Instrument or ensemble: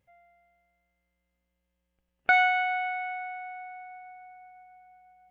electric guitar